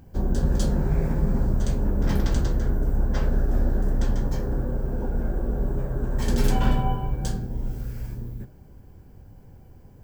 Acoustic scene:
elevator